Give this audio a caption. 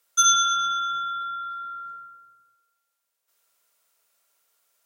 bell ding 2
Ding sound of a pet training bell.
Recording device: Blue Yeti